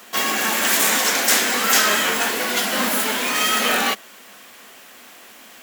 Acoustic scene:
crowded indoor